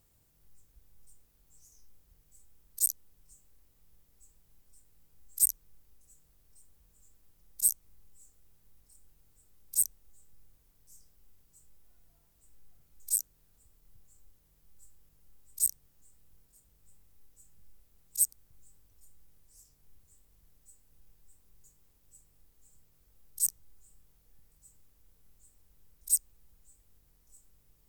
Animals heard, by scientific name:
Eupholidoptera garganica